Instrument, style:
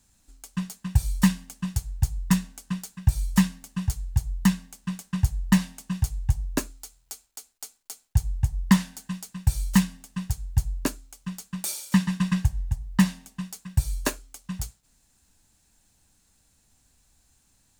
drum kit, funk